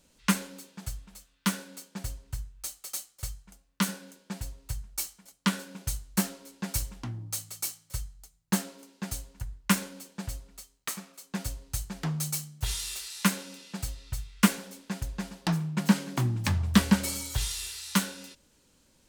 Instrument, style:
drum kit, neworleans